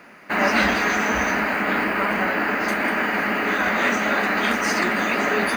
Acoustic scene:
bus